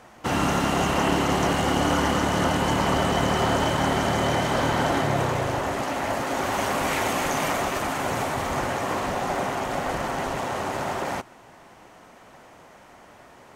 De moto pela cidade entre transito e obras | By motorcycle through the city between traffic and works
Sons do Caminho. De moto-taxi pela cidade. Motor, calor, sol. Trânsito, carros, motos, caminhão. Cidade, asfalto, freio.
Gravado em Belém, Pará, Amazônia, Brasil. Gravação parte do projeto Banco Sonoro Amazônico. Em mono com Zoom H6.
// projeto Banco Sonoro Amazônico
Ao utilizar o arquivo, fazer referência ao Banco Sonoro Amazônico.
Autor: José Viana
Ano: 2022
Way Sounds. By motorcycle taxi around the city. Engine, heat, sun. Traffic, cars, motorcycles, truck. City, asphalt, curb.
Recorded in Belém, Pará, Amazon, Brazil. Recording part of the Banco Sonoro Amazônico project. In stereo with Zoom H6.
// Amazon Sound Bank project
When using the file, make reference to Banco Sonoro Amazônico.
Year: 2022
carros, cidade, city, deslocamento, engine, landscape, maquina, moto, motor, motorcycle, paisagem, speed, transformacao, transformation, transit, transito, velocidade